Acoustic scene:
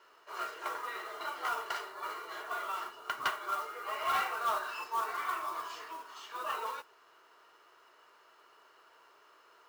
crowded indoor